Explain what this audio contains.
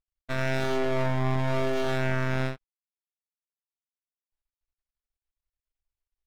Alien Alarm: 110 BPM C2 note, strange sounding alarm. Absynth 5 sampled into Ableton, compression using PSP Compressor2 and PSP Warmer. Random presets, and very little other effects used, mostly so this sample can be re-sampled. Crazy sounds.
atmospheric, bounce, club, dark, effect, electro, electronic, glitch-hop, hardcore, house, noise, pad, porn-core, rave, resonance, sci-fi, sound, techno, trance